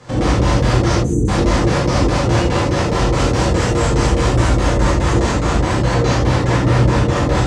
Medellin City Atmosphere Stereo
Ambience o atmosphere from Medellin with cars passing by and the city-noise Stereo. Recorded with Zoom H3-VR.
Atmosphere, City-Sound, Urban, Ambience, City-Noise